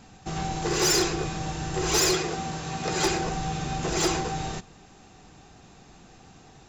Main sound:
slide rail